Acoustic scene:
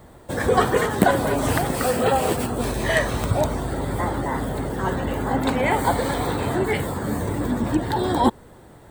residential area